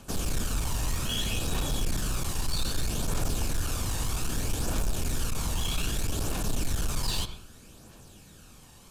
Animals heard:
Blue-headed Vireo, Hermit Thrush